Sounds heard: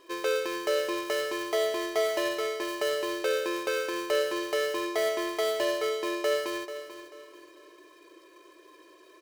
ringtone, telephone, alarm